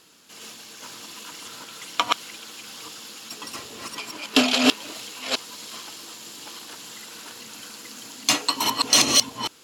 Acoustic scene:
kitchen